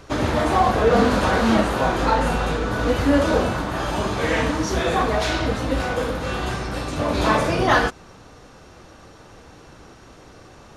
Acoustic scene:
cafe